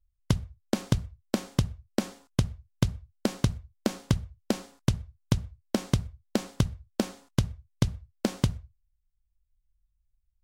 A drum pattern in 5/5 time. Decided to make an entire pack up. Any more patterns I do after these will go into a separate drum patterns pack.
pattern, full, 4, 5-4, kit, 5, drum